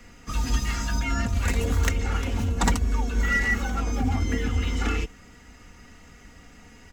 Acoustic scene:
car